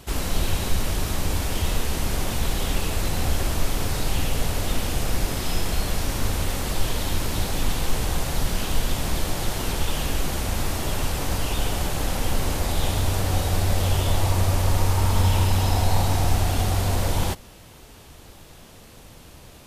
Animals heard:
Black-throated Green Warbler, Red-eyed Vireo